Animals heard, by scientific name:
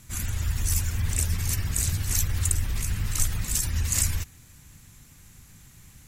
Chorthippus brunneus